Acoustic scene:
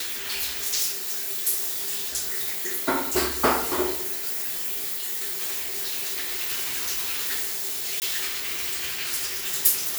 restroom